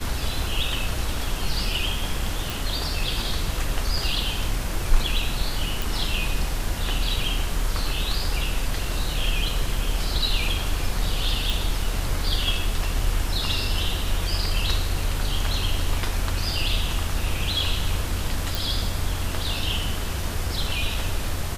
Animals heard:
Red-eyed Vireo